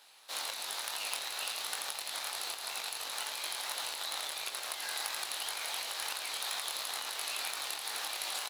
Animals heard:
American Robin, Wood Thrush